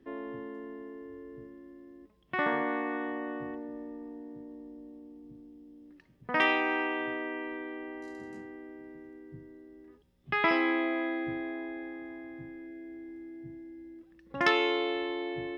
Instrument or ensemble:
electric guitar